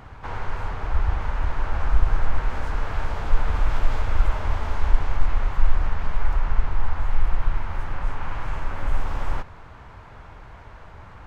Distant Highway from Train Platform
platform, distant, highway, from